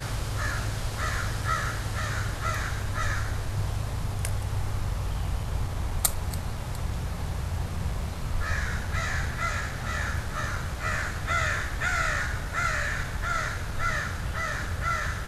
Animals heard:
American Crow